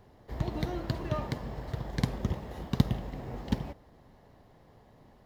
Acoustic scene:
park